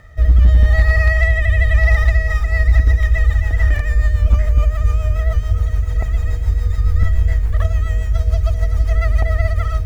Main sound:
mosquito